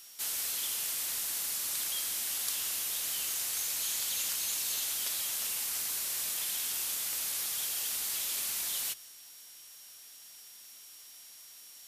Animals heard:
Black-and-white Warbler, Ovenbird, Red-eyed Vireo